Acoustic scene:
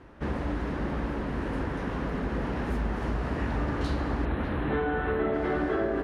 subway station